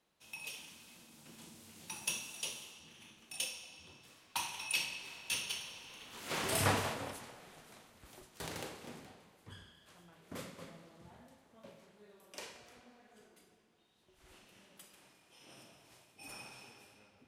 SonicSnap JPPT5 KitchenGlasses
Sounds recorded at Colégio João Paulo II school, Braga, Portugal.
glasses, Joao-Paulo-II, kitchen, Portugal